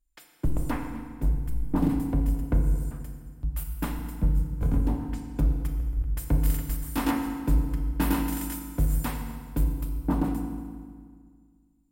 electronic drumloop with a deep kickdrum created with Reaktor 5 and Ozone 3 at 115 Bpm